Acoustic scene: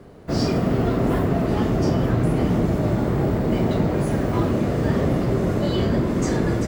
subway